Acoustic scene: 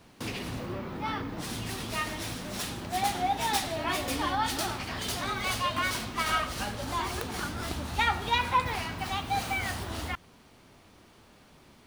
park